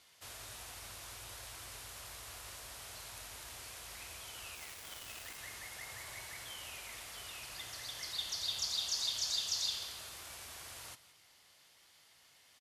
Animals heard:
Northern Cardinal, Ovenbird